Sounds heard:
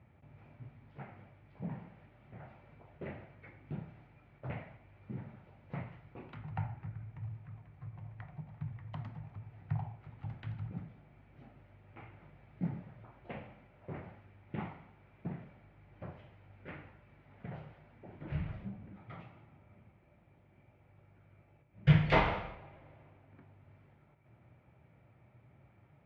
door open close, footsteps, keyboard typing